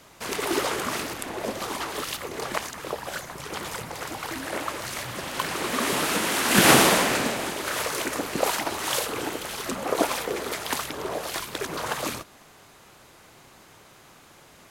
beach long02
Recording taken in November 2011, at a beach in Ilha Grande, Rio de Janeiro, Brazil. Recorded with a Zoom H4n portable recorder.
Sounds of walking and splashing on the water. Maybe some of the splashes can pass off as someone swimming...
brazil, splash, rio-de-janeiro, swimming, ilha-grande, splashes, water, waves, swim, sea, field-recording, beach